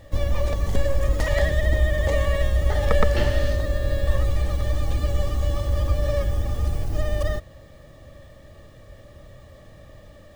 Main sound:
mosquito